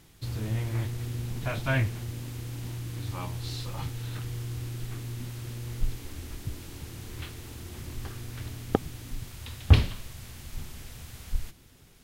Testing the contraption made with headphones to make binarual recordins.